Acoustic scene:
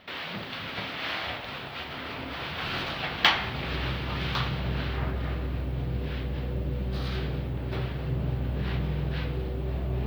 elevator